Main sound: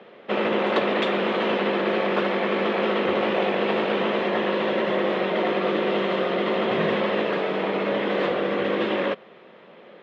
chainsaw